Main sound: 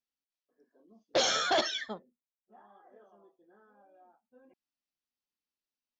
cough